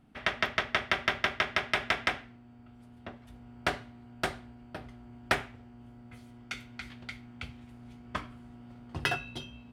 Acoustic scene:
kitchen